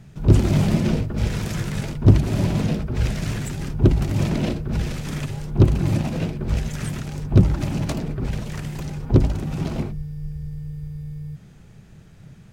Turning on and off the wiper and the soap liquid jet.